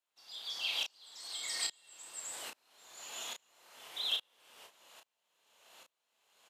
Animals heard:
Black-and-white Warbler, Black-capped Chickadee, Ovenbird, Red-eyed Vireo, Wood Thrush